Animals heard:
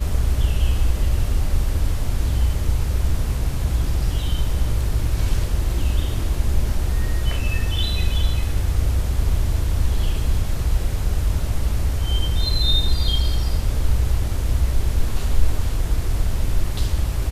Hermit Thrush, Red-eyed Vireo